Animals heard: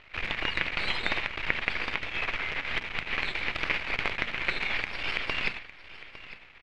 Hawaii Akepa, Hawaii Creeper